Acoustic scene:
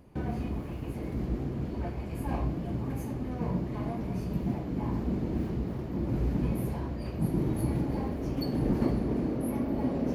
subway